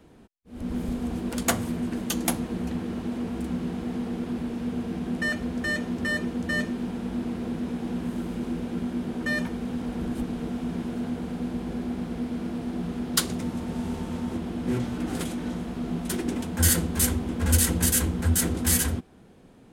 Transaction query at the ATM. Beeping, printing receipt.
Tapahtumakysely, piipityksiä, tositteen tulostus, lähiääni.
Date/aika: 1995
Place/paikka: Vihti